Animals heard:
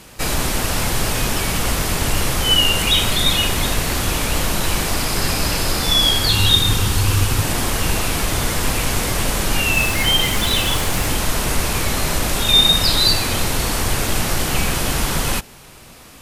Hermit Thrush, Orange-crowned Warbler